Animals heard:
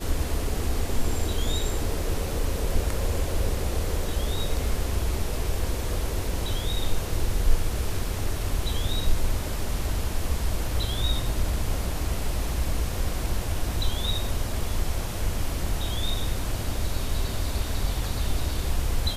Cedar Waxwing, Ovenbird, Yellow-bellied Flycatcher